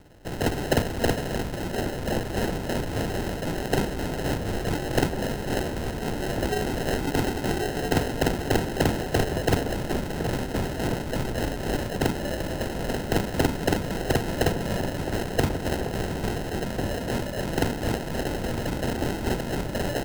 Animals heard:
Black-faced Antthrush, Black-fronted Nunbird, Chestnut-winged Foliage-gleaner, Dusky-capped Greenlet, Lemon-throated Barbet, Plumbeous Pigeon, Thrush-like Wren, Undulated Tinamou, Yellow-margined Flycatcher, unidentified bird